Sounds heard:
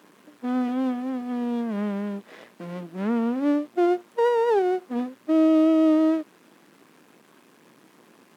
singing, human voice